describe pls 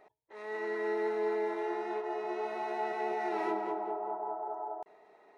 creepy euphoria violin
starts creepy but goes well
dramatic, euphoria, space, film